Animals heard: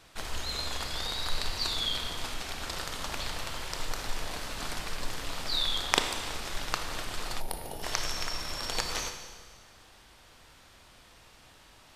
Black-throated Green Warbler, Eastern Wood pewee, Pine Warbler, Red-winged Blackbird